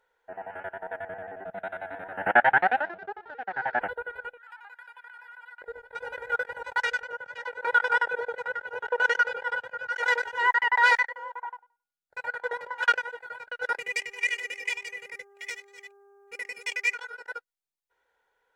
Questionable noise made like a Frankenstein monster on koala sampler.
You’re welcome.
If this becomes useful, please do tell, with links I’d like to hear your stuff.